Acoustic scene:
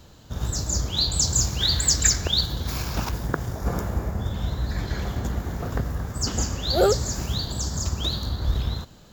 park